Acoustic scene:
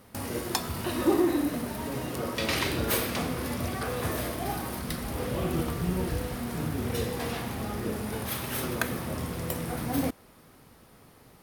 restaurant